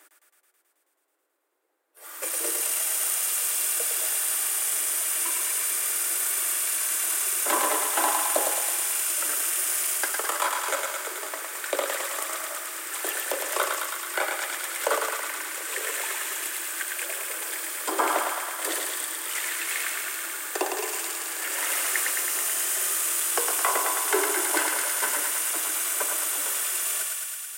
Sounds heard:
cutlery dishes, running water